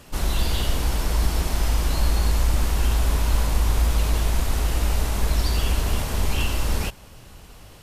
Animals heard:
Black-throated Green Warbler, Dark-eyed Junco, Great Crested Flycatcher, Red-eyed Vireo